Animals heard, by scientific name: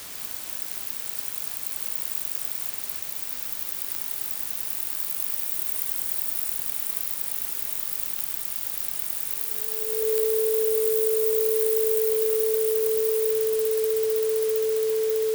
Conocephalus dorsalis